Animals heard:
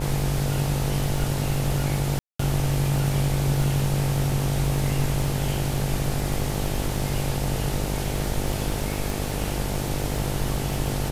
American Robin, Steller's Jay